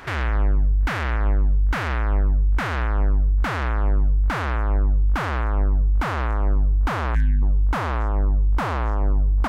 A set of 64 distorted kicks with gradually lowered equalizer frequency. This set is more like oldskool hardcore from the later 90's. The kick is only generated with SonicCharge MicroTonic. Good for oldskool hardstyle, nustyle hardstyle, jumpstyle and hardcore.
hardstyle, nustyle, jumpstyle, eq